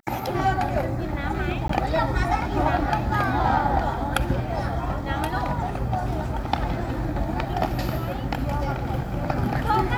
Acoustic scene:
park